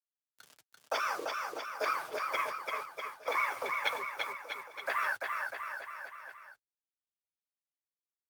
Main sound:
cough